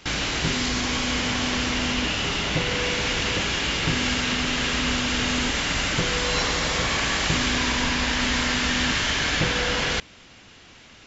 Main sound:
slide rail